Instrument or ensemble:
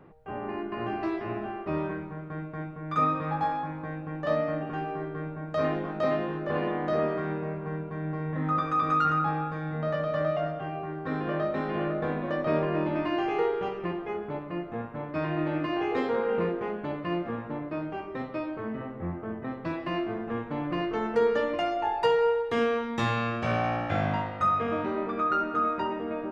solo piano